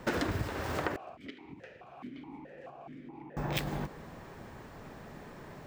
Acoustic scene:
elevator